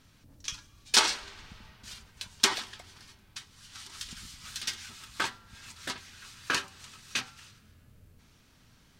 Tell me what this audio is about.
Trashcan Metal Hall
Trashcan/litterbin metal flap openened an closed. I did this in a big hall at school.
Recorded with Edirol R-1.